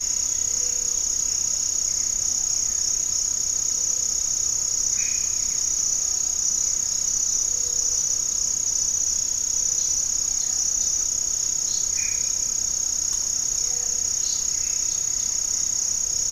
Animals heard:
Black-faced Antthrush, Buff-breasted Wren, Gray-fronted Dove, Great Antshrike, unidentified bird